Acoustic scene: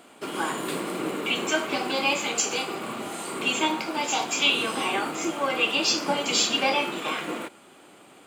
subway